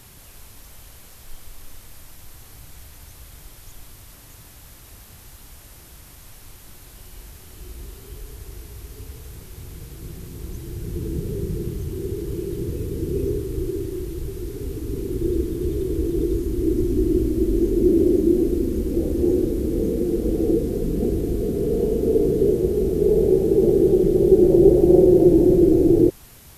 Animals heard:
Rock Wren, White-crowned Sparrow, unidentified bird